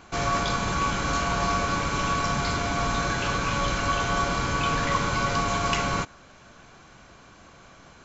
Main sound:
pump